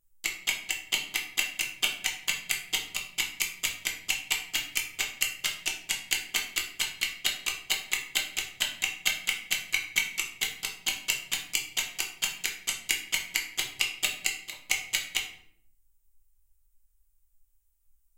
Ticking Timer 35 Sec
Ticking Timer
If you enjoyed the sound, please STAR, COMMENT, SPREAD THE WORD!🗣 It really helps!
bomb, tock, explosive-paste, timer, movie, film, tick, game, ticks, time, ticking, explosive, tick-tock, paste